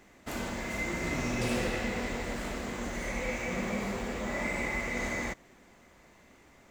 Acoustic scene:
subway station